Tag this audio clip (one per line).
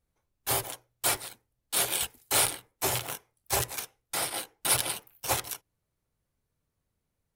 freezer
household
ice
kitchen
knife
scrape
stab